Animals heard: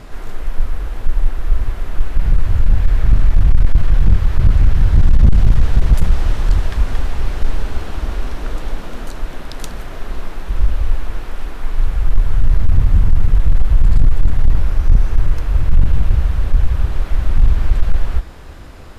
Black-throated Blue Warbler